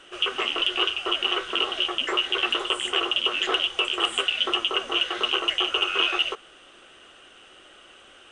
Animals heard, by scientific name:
Boana faber, Dendropsophus nahdereri, Leptodactylus latrans, Physalaemus cuvieri, Scinax perereca, Sphaenorhynchus surdus